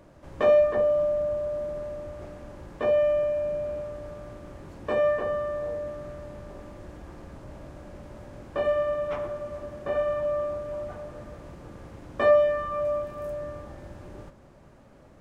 081011 03 tuning piano background noise
piano tuner is working, closer recording than previous attempt, in front of Yamaha grand piano